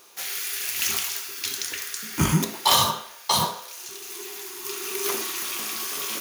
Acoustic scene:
restroom